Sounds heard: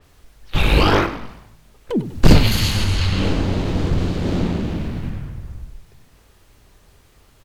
explosion